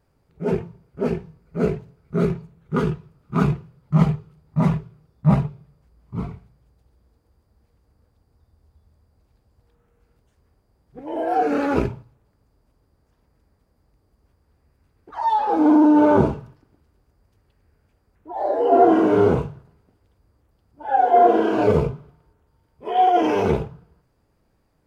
Leijona karjuu ja tuhahtelee eläintarhan ulkohäkissä. (Panthera leo).
Paikka/Place: Suomi / Finland / Helsinki, Korkeasaari (eläintarha, zoo)
Aika/Date: 26.11.1995